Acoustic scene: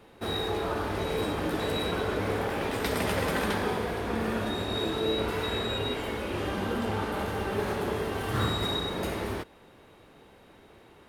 subway station